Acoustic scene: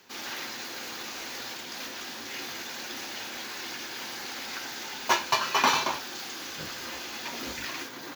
kitchen